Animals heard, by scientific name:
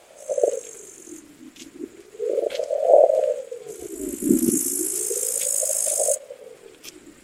Tettigonia cantans